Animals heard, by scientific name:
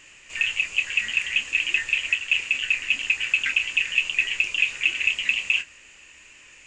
Leptodactylus latrans